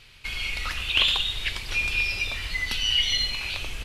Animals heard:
Iiwi